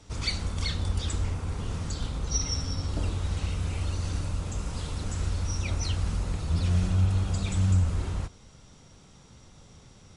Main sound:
cow moo